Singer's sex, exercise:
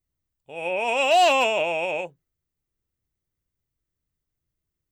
male, arpeggios